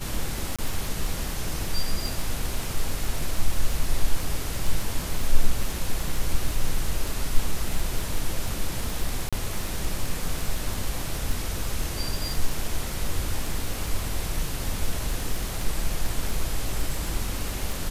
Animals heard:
Black-throated Green Warbler